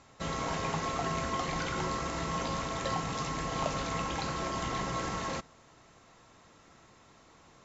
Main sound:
pump